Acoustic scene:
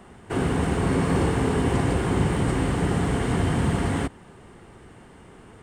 subway